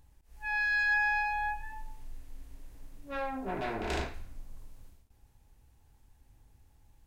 door creak 3
door creaking
recorded with a EDIROL R-09HR
original sound, not arranged
house, creak